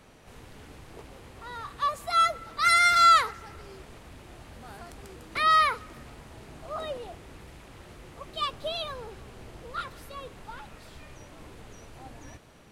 park ambient kids birds
A sunday afternoon in a the park close to Palacio de Cristal in Porto. Recorded near the lake in the middle of the birds and kids playing.
birds, conversation, kids, lake, park, screamingvwings, water